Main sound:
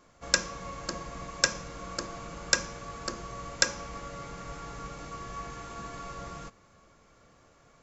valve